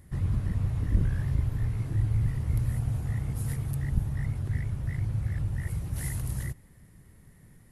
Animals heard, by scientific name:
Neocurtilla hexadactyla